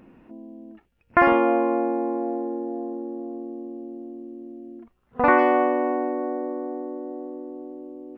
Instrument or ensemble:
electric guitar